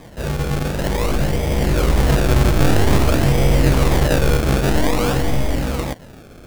Multi-sampled sound using Ableton Live and Synaptiq effects
Effects, Sample, Texture